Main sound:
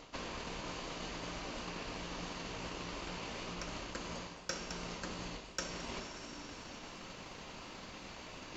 valve